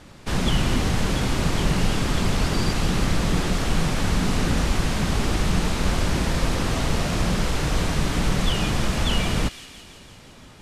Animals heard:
American Robin